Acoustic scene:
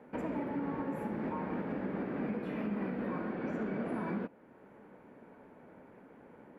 subway station